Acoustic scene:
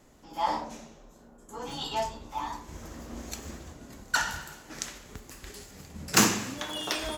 elevator